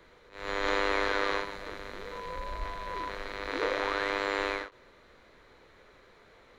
radio frequency tuning noises